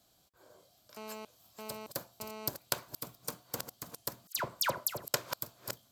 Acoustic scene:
kitchen